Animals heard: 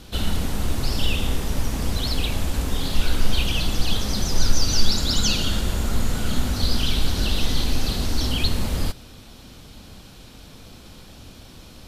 American Crow, Black-and-white Warbler, Chestnut-sided Warbler, Ovenbird, Red-eyed Vireo